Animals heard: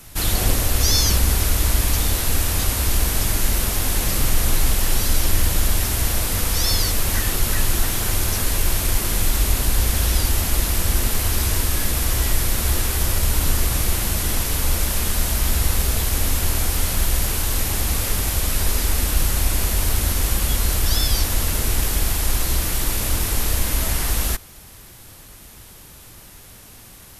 Erckel's Francolin, Eurasian Skylark, Hawaii Amakihi